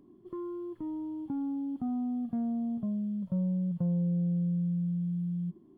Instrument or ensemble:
electric guitar